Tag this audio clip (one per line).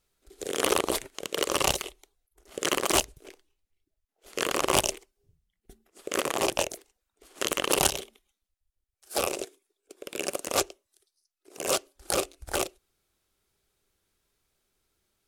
Foley
hairbrush
hygiene
morning-routine
onesoundperday2018